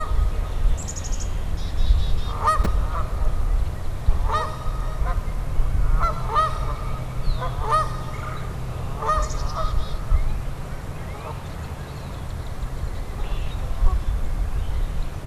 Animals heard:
Black-capped Chickadee, Canada Goose, Northern Cardinal, Red-bellied Woodpecker, Red-winged Blackbird